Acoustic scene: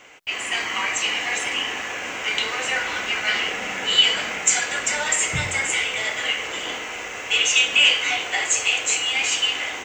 subway